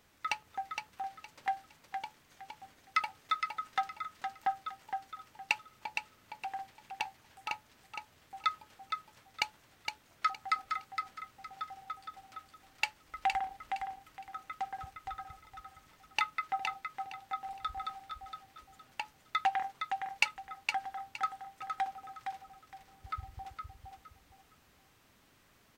Windbell playing music during rain
ambient, bell, drops, field-recording, forest, house, nature, night, rain, relaxing, sound, water, wind, windbell